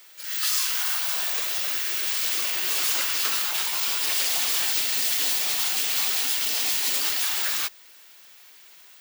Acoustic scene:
kitchen